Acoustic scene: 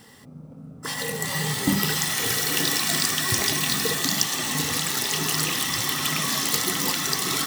restroom